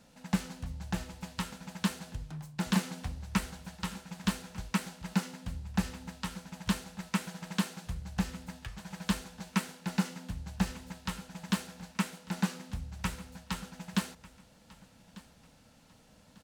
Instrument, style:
drum kit, neworleans